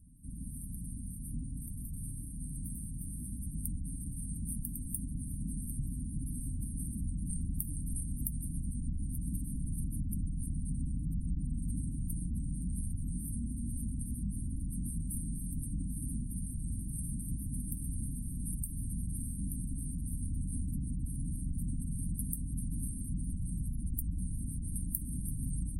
[008] Via Giovanni Bovio (Evening/Rainy)
date: 2011, 30th Dec.
time: 06:20 PM
gear: Zoom H4 + Rycote MINI Windjammer
place: Castellammare del Golfo (Trapani)
description: Recording from inside to the Via Giovanni Bovio while it's raining.
Castellammare-del-golfo, Trapani, bells, drops, people, rainy-day, rural